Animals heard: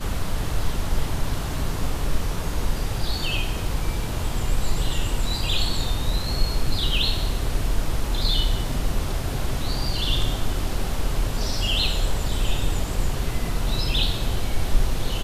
Black-and-white Warbler, Black-throated Green Warbler, Eastern Wood pewee, Ovenbird, Red-eyed Vireo